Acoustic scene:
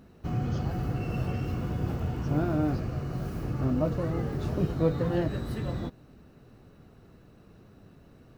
subway